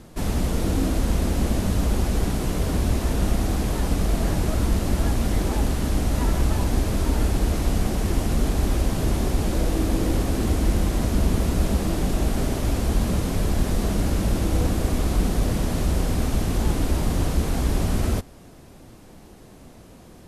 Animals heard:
Canada Goose